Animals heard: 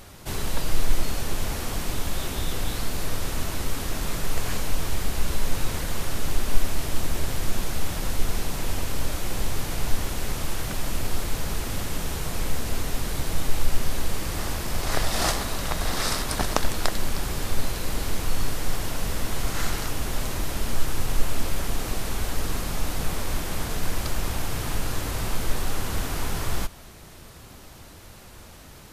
Black-throated Blue Warbler, Winter Wren